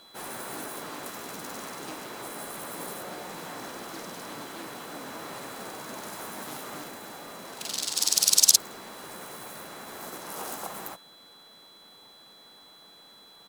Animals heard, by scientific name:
Chorthippus apicalis